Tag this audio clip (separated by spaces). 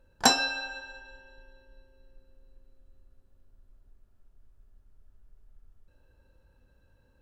instrument instruments sample studio toy toypiano toys